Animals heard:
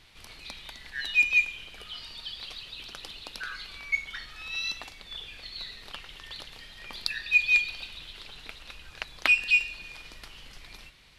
Hawaii Creeper, Iiwi